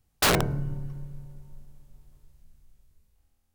Some paper towel wrapped around piano strings, recorded with Tascam DP008.
Corde grave de piano enroulée dans du papier essuie-tout et frappée de manière traditionnelle par un marteau ! Captés en stéréo par les micros du brave Tascam DP008.
piano, prepared